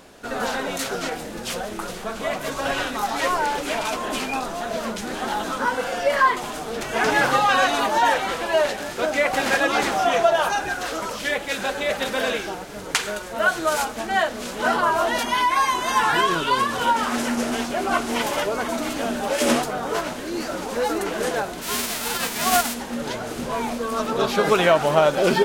market ext clothing covered alley Palestine busy crowd arabic walla and sandy steps3 Gaza 2016
market, busy, walla, clothing, Palestine